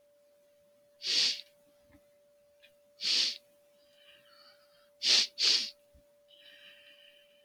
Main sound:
sniff